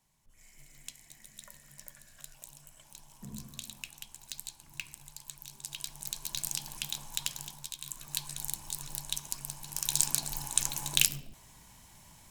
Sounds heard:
sink (filling or washing), domestic sounds and home sounds